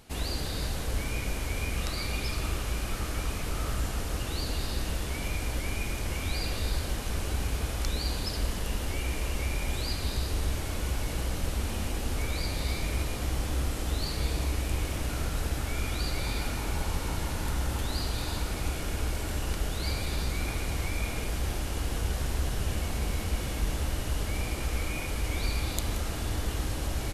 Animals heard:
Eastern Phoebe, Tufted Titmouse